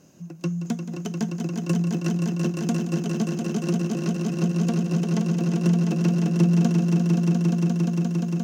DARK CONES Guitar2
A collection of samples/loops intended for personal and commercial music production. All compositions where written and performed by Chris S. Bacon on Home Sick Recordings. Take things, shake things, make things.
samples, sounds, drums, guitar, free, acoustic-guitar, drum-beat, rock, Indie-folk, Folk, bass, loops, vocal-loops, piano, percussion, acapella, harmony, beat, loop, indie, voice, synth, original-music, melody, whistle, looping